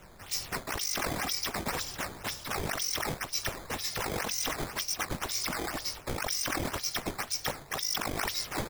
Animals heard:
Helmeted Guineafowl